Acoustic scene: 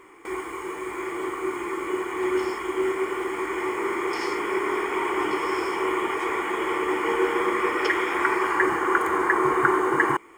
car